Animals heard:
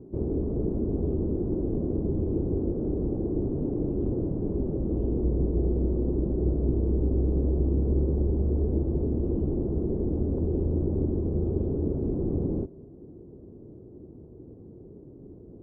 Eastern Wood pewee, Red-eyed Vireo